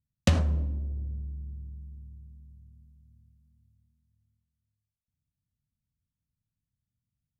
SRBD RTOM3 001
Drum kit tom-toms sampled and processed. Source was captured with Electrovice RE-20 through Millennia Media HV-3D preamp and Drawmer compression. These SRBD toms are heavily squashed and mixed with samples to give more harmonic movement to the sound.
tom, sample, drum, kit, toms, drums, real